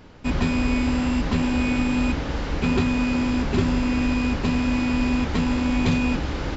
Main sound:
slide rail